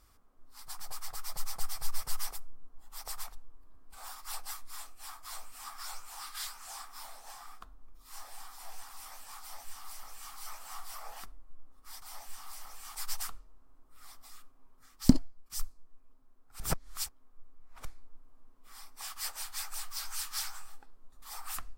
rubbing my finger in a platform
s, pencil, scribble, scribbling, paper, drawing, write, writing, cardboard, pen